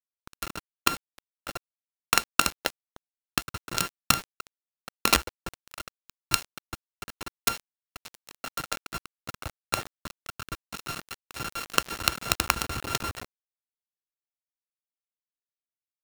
Plastic Scratching Plastic
Pieces of plastic disks scratching each other.
Recorded with a Zoom H2. Edited with Audacity.
Plaintext:
HTML: